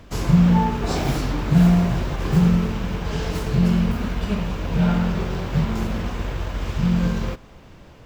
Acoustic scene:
cafe